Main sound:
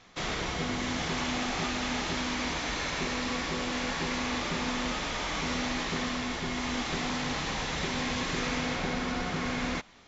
slide rail